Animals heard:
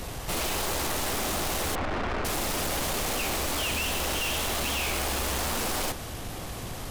Scarlet Tanager